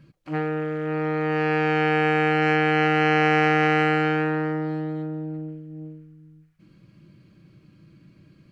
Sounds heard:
wind instrument and woodwind instrument, musical instrument, music